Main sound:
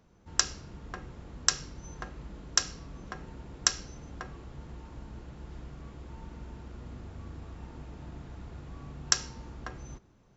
valve